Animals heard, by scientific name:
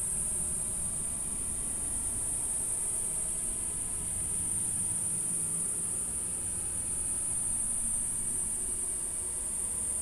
Tettigonia viridissima